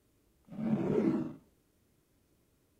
Glass Slide 9
Me sliding a glass cup around on a wooden surface. Check out my pack if this particular slide doesn't suit you!
Recorded on Zoom Q4 Mic
wood, drawer, open, scrape, slide, close, glass, wood-scrape, glass-scrape